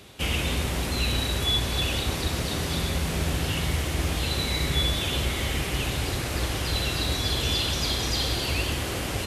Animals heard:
Black-capped Chickadee, Ovenbird, Red-eyed Vireo, Veery